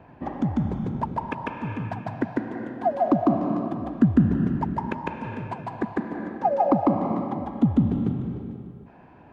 THE REAL VIRUS 04 - RESONANT FREQUENCY LOOP 100 BPM 4 4 - G#2
High resonant frequencies in an arpeggiated way at 100 BPM, 4 measures long at 4/4. Very rhythmic and groovy! All done on my Virus TI. Sequencing done within Cubase 5, audio editing within Wavelab 6.
100bpm, groove, loop, multisample, rhytmic, sequence